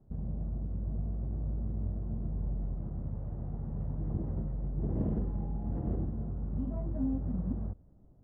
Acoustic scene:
bus